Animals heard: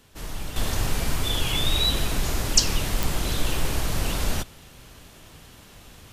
Eastern Chipmunk, Eastern Wood pewee, Red-eyed Vireo